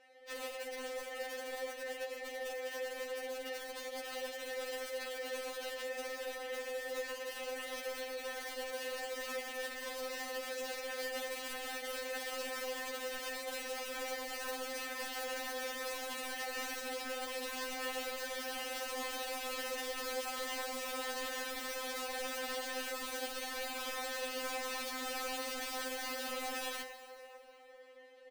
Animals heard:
Chestnut-sided Warbler, Ovenbird